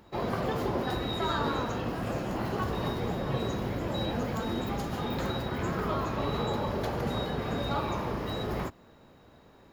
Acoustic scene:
subway station